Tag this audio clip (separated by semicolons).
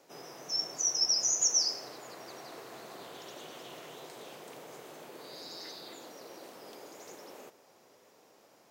nature; spring; birds; ambiance; forest; field-recording; south-spain